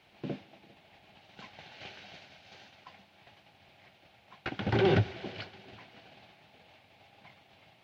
stepping down into the dungeon is a sample of someone stepping or stomping down into the dungeon and opening the dungeon door. It was recorded by stomping around the kitchen and opening the fridge door.
door, dungeon, fridge, step, stepping, stomp, stomping